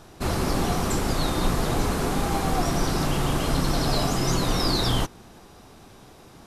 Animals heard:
House Wren, Rufous-collared Sparrow